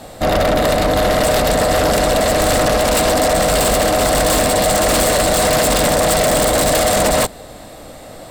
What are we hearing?
03-1 Drill Press
CZ, Czech, drill-press, Panska